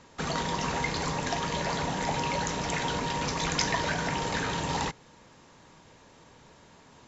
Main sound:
pump